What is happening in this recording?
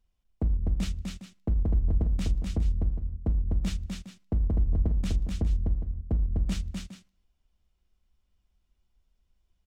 Beefy Kick n Snare 84 bpm
84bpm, beat, beefy, drumloop, hard, kick, loop, sample, snare